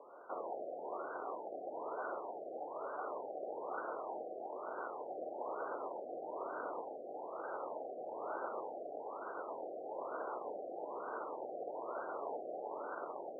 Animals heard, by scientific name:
Leptodactylus notoaktites